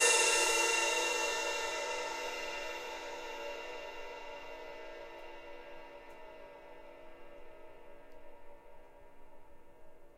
Ride cymbal from my friends neglected kit.
drums, live, percussion